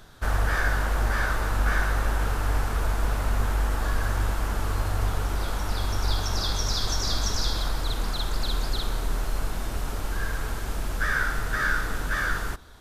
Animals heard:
American Crow, Ovenbird